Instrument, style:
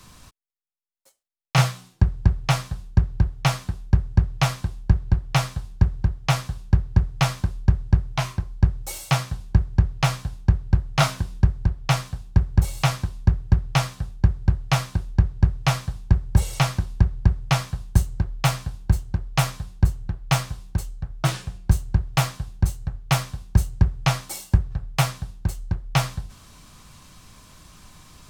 drum kit, rock